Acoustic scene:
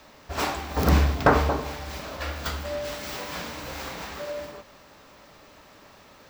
restroom